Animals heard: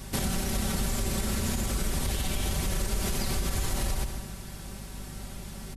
Red-eyed Vireo